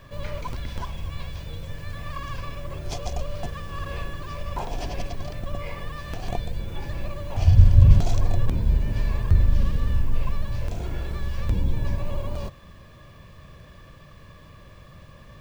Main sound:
mosquito